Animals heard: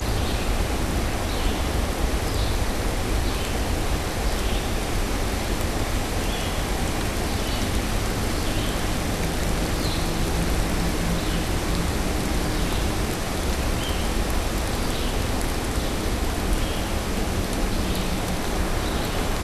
Red-eyed Vireo